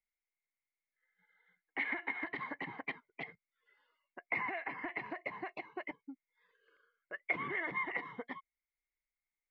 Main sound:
cough